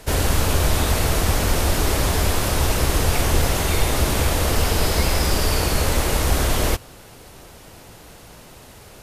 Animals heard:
Hermit Thrush, Orange-crowned Warbler